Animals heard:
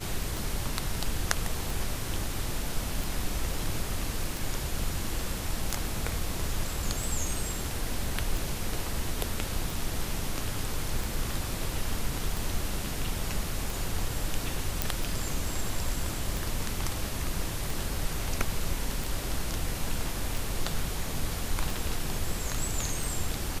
Black-and-white Warbler, Golden-crowned Kinglet